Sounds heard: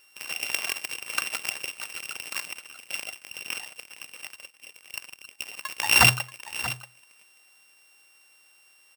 liquid